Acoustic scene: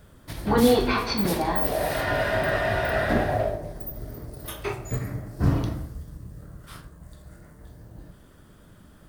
elevator